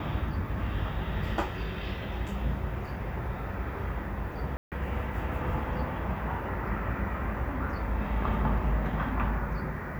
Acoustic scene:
residential area